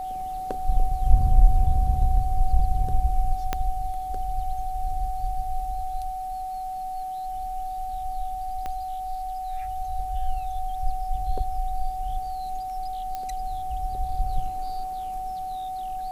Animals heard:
Eurasian Skylark, Hawaii Amakihi